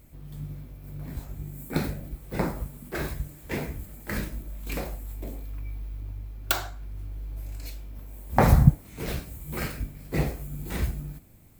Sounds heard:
footsteps, light switch